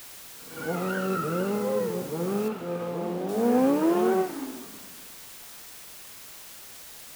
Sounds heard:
motorcycle, motor vehicle (road), vehicle